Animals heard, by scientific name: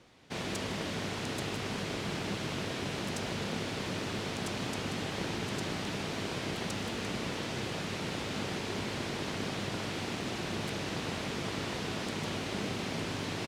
Gomphocerippus rufus